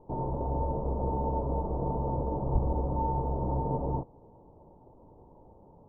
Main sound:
fan